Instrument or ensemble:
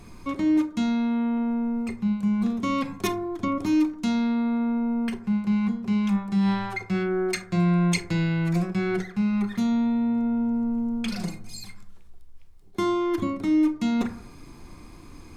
acoustic guitar